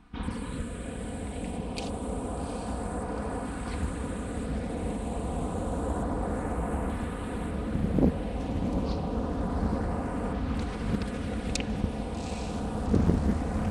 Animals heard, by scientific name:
Haemopsalta aktites